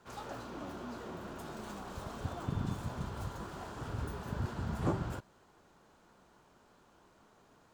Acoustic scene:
subway